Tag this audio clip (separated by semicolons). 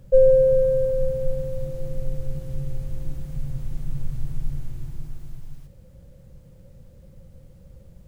celeste; samples